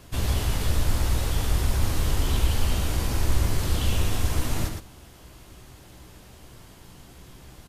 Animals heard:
Red-eyed Vireo